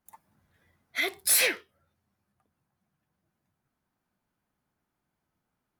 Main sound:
sneeze